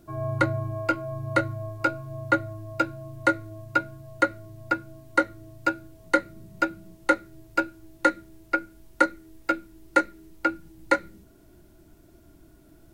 This is an old (pre-1950) Junghans wall-mounted clock. This clip is the clock chiming (or striking). Recorded in living room.